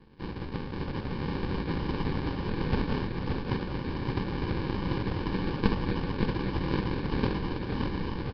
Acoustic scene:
crowded indoor